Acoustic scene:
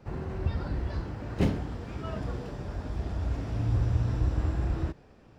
residential area